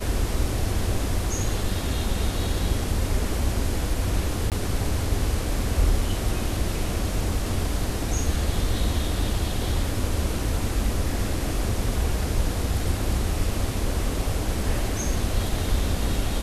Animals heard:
Black-capped Chickadee